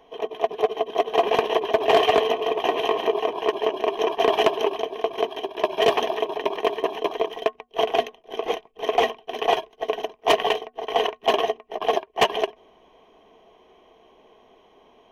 A contact microphone recording spoons jangling.